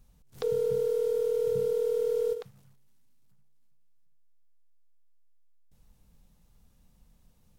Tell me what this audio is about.
phone-ring
Ringing sound from an iPhone speaker while a call is being made. One ring.